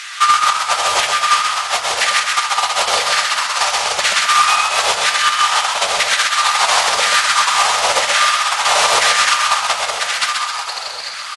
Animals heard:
Hermit Thrush, Pine Warbler